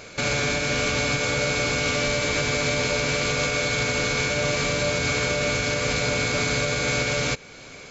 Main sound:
pump